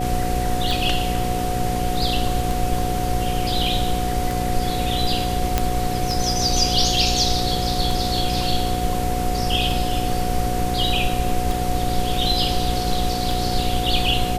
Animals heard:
American Robin, Black-throated Green Warbler, Chestnut-sided Warbler, Ovenbird, Red-eyed Vireo